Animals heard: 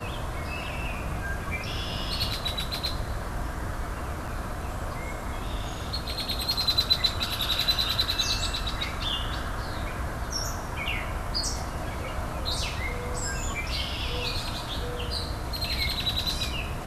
Baltimore Oriole, Gray Catbird, Red-winged Blackbird